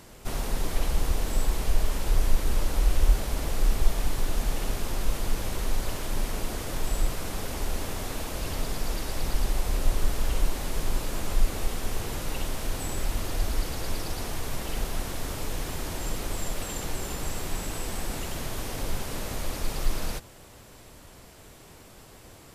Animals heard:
Dark-eyed Junco, Golden-crowned Kinglet, Western Tanager